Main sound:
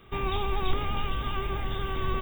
mosquito